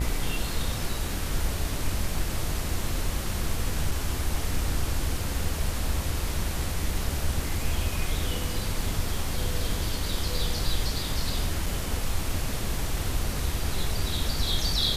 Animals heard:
Mourning Dove, Ovenbird, Swainson's Thrush